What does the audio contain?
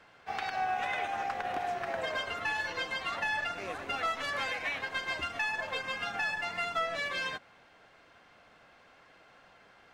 Car Horn Tune. 1970's.
Musical car horn, 1970's. Recorded in crowded area with ambient sound of people. I've left plenty of space to fade in and out for your project.
Musical-Car-Horn, Car-Horn-in-crowd, Car-Horn